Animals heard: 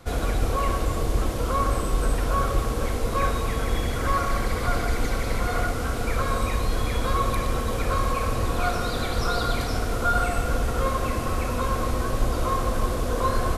Canada Goose, Common Yellowthroat